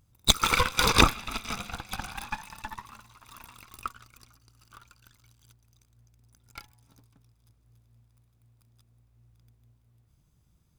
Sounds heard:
liquid